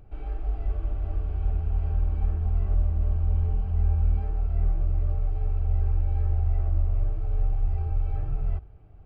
One in a small series of sounds that began as me making vocal sounds into a mic and making lots of layers and pitching and slowing and speeding the layers. In some of the sounds there are some glitchy rhythmic elements as well. Recorded with an AT2020 mic into an Apogee Duet and manipulated with Gleetchlab.